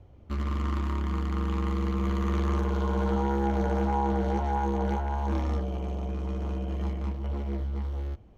drone key-d
Slow drone played on a didgeribone, a sliding type didgeridoo.
Studio-Projects B-1 -> Sound Devices 722 -> slight processing including limiting in adobe audition.
didgeribone, didjeridu, drone, didgeridoo, d